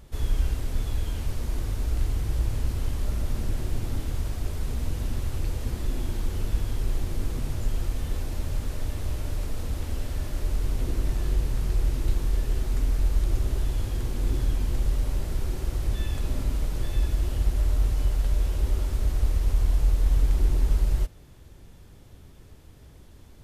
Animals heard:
Blue Jay